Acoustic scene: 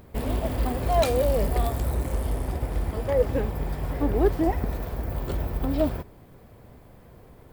park